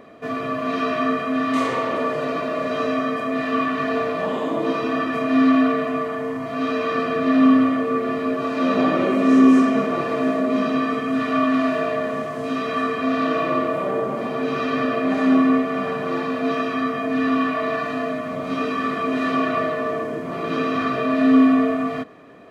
Pealing church bells, recorded from the inside of the building, with some voices in background. Primo EM172 capsules into FEL Microphone Amplifier BMA2, PCM-M10 recorder. Registered inside the 16th century Church of Nuestra Señora de la Asuncion (right below the impressive altarpiece by Luis de Morales, wow!